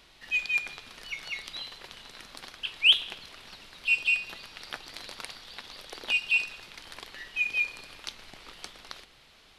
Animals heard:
Hawaii Amakihi, Iiwi